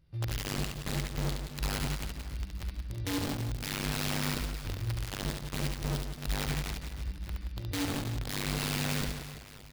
super chill vibes rock loop, my guy
electricguitar, groovy, guitar, hats, loop, rock